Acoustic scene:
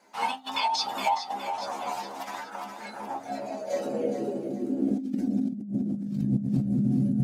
elevator